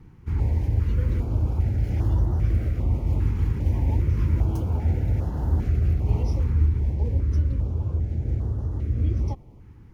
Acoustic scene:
subway